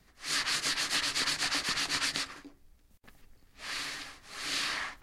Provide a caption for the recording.
Scrubbing Table
A piece of leather moved across a rough wood surface.
rag, table